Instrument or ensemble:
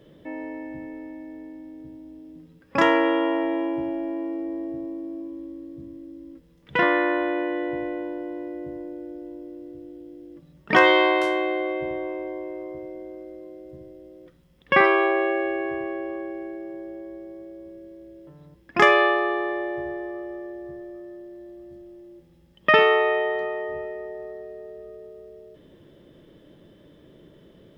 electric guitar